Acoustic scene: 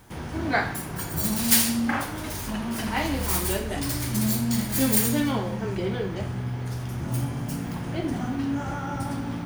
restaurant